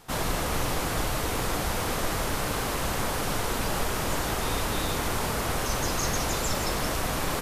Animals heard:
Mountain Chickadee, Wilson's Warbler